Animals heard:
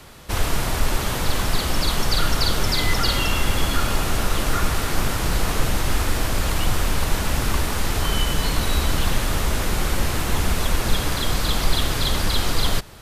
American Crow, Hermit Thrush, Ovenbird